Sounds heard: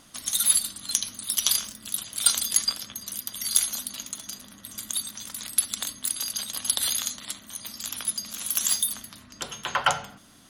door open close, keychain